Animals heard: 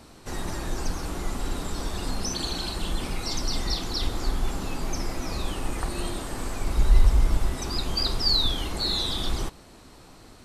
House Wren, Rufous-collared Sparrow